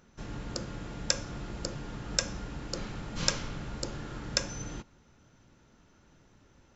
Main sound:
valve